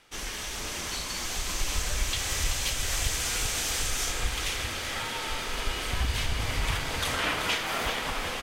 The sound of a train entering an outdoor above ground station.
subway, train, arrive